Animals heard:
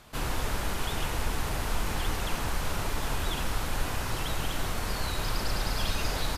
Black-throated Blue Warbler, Ovenbird, Red-eyed Vireo